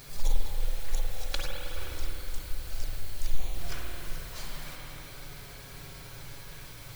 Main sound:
mosquito